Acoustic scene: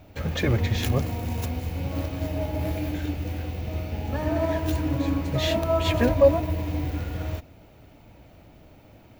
car